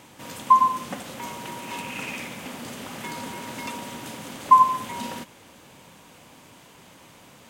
20190625.hamlet.night.085
Night ambiance in a N Spain little village during the summer. Soft rain, murmur of a small stream, and distant cowbell noise in background. Recorded at Mudá (Palencia Province), N Spain, using Audiotechnica BP4025 into Sound Devices Mixpre-3 with limiters off.
Alytes, ambiance, amphibian, cattle, common-midwife-toad, countryside, cowbell, crickets, field-recording, frog, night, rain, rural, stream, toad, village